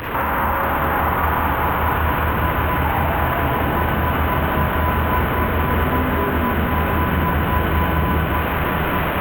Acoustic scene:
street